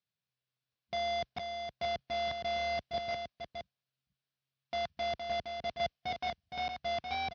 Sounds from a Korg Monotron Duo.
Battery, Powered, ribbon, synth